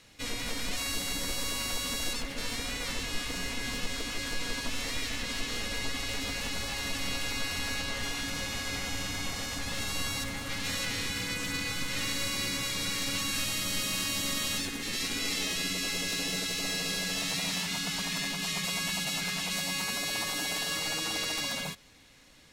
Zurla drone wall of sound
A wall of sound, quite noisy drone - almost an electro-acoustical composition but I consider it merely a raw source material for further composition and modulation. It is constructed of Macedonian and Greek zurna samples, synth noises and audio manipulations.
ambiental, audio-design, drone, electro-acoustic, experimental, noise, synth, wall-of-sound, zurla, zurna